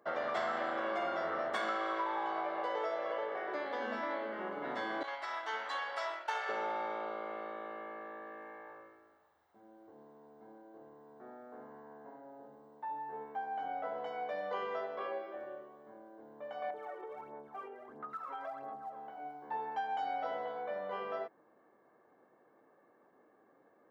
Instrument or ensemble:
solo piano